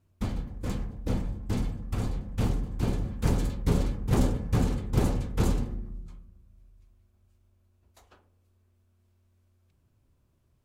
Rhythmic beating on the outside of a washing machine which is a great way to sound like a mechanical device is malfunctioning. Lots of samples in this set with different rhythms, intensities, and speeds. This sounds like a washer rocking in place.
Recorded on a Yeti Blue microphone against a Frigidaire Affinity front-loading washing machine.